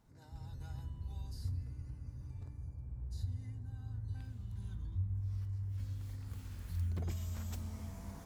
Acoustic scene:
car